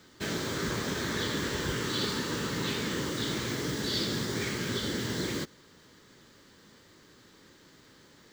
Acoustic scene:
park